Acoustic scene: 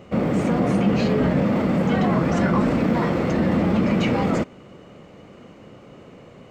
subway